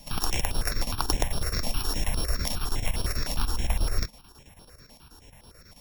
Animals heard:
Blackburnian Warbler, Red-eyed Vireo